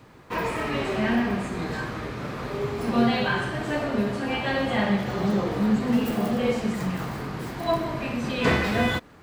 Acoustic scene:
subway station